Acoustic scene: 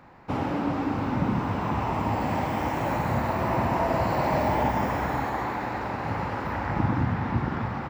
street